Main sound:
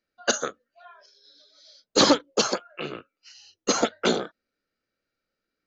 cough